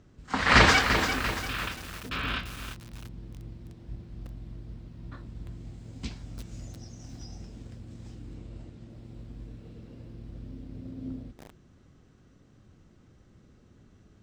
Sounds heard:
window open close